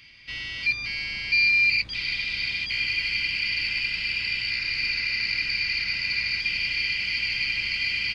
A recording of a computer connecting to the internet with a dial-up connection. I only edited it a little bit, just condensing it and removing background noise.